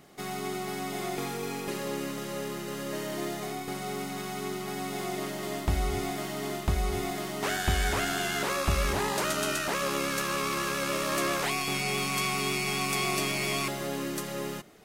digital romance loop
"I tried to make a love song, and this came out instead." Created in LMMS. hi hat, kicker, cheap loop to repeat.
kicker, digital, dance, hip, hard, kick, beat, hop, drum, processed, bass, cool, loop